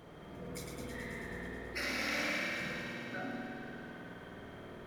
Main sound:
sniff